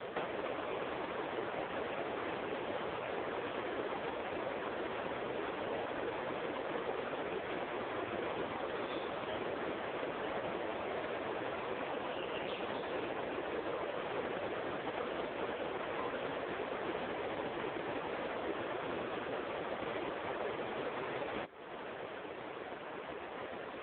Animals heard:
Hermit Thrush, Orange-crowned Warbler